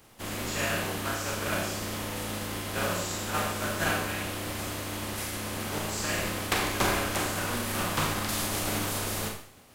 aseos sala juegos 1
Interior bathroom of a gameroom. Sounds flush and typical sounds of bets